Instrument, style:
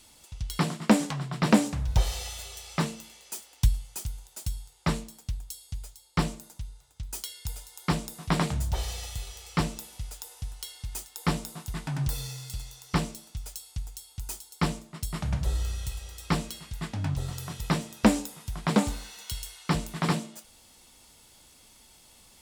drum kit, pop